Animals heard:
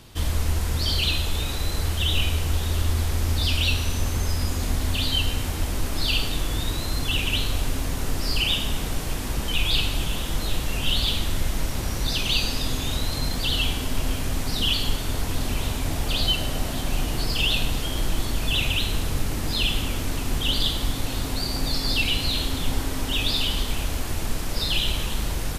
Black-throated Green Warbler, Eastern Wood pewee, Red-eyed Vireo